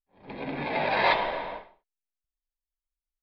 Slowed down fork scrape on a plastic chair.
Scrape, MTC500-M002-s14, Fork